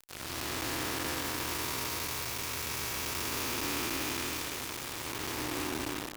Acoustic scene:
kitchen